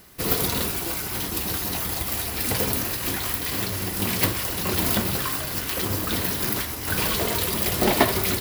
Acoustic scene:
kitchen